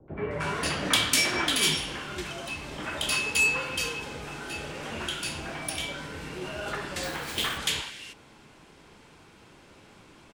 Four people playing air hockey in the arcade zone in aiport. Distant version. Some human speech. Loud noise of arcade machines.
This recording was made in Manchester Airport, UK as a part of my project for Location Sound module in Leeds Beckett University.